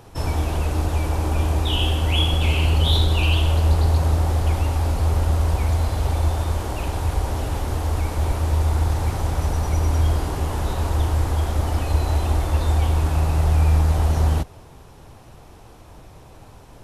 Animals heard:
Baltimore Oriole, Scarlet Tanager